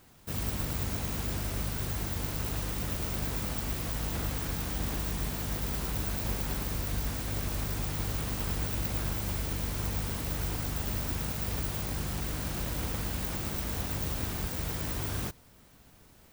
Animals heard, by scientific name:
Parnassiana tymphrestos